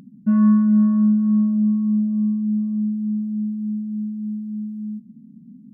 Stainless Steel Bowl 2
A stainless steel bowl struck with a wooden striker.
bell, ring, ding, bowl, stainless-steel, percussion